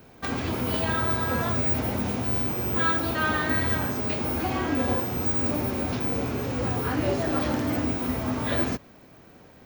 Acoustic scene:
cafe